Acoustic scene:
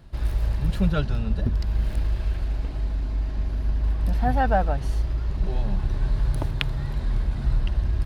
car